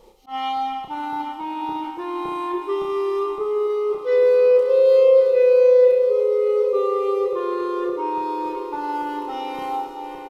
Clarinet - C natural minor - bad-tempo-staccato
Part of the Good-sounds dataset of monophonic instrumental sounds.
instrument::clarinet
note::C
good-sounds-id::7716
mode::natural minor
Intentionally played as an example of bad-tempo-staccato
clarinet, Cnatural, good-sounds, minor, neumann-U87, scale